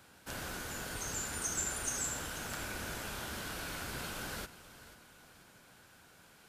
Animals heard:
Blackburnian Warbler, Red-eyed Vireo